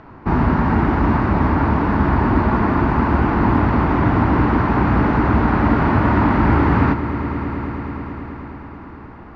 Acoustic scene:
street